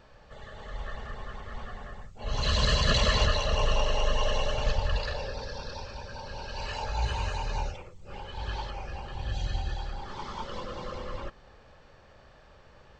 Creature like a werewolf breathing/growling